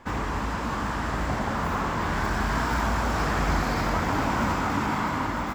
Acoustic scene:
street